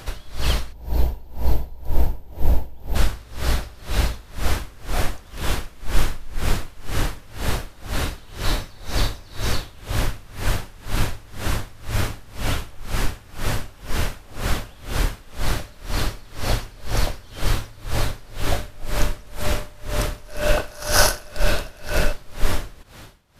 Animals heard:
Ovenbird